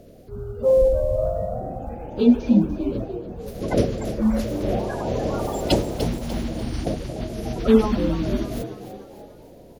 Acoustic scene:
elevator